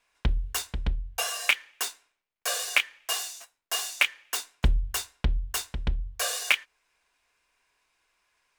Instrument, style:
drum kit, funk